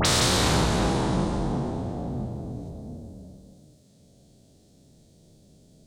This is a synthetic impulse response designed to sound somewhat like what you might hear in the woods. It could sound kind of scary if convolved against wolf or werewolf sounds. Without convolution, of course, it sounds more like a gun being fired maybe 50 feet away in the woods. Note that this is not a recording. It was created in Cool Edit Pro. I like it.
forest, scary, impulse-response